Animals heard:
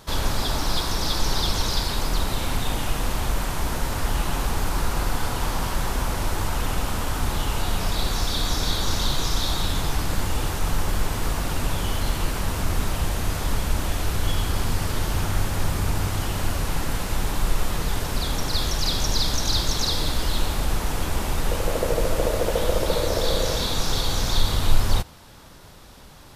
Ovenbird, Pileated Woodpecker, Red-eyed Vireo